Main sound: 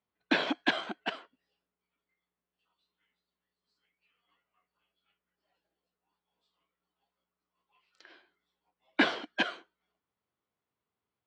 cough